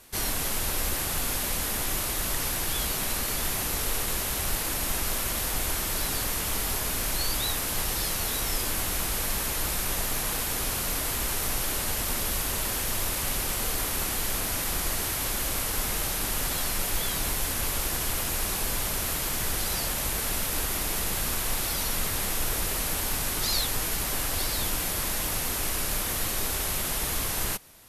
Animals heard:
Hawaii Amakihi